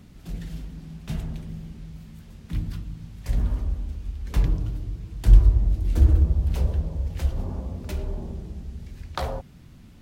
jumping in empty dumpster sounds metallic echoes
I jumped inside an empty dumpster because it sounded cool. I hope you agree!